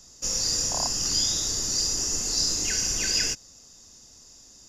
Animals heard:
Buff-breasted Wren, Buff-throated Saltator, Ruddy Quail-Dove